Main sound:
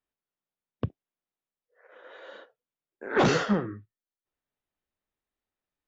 cough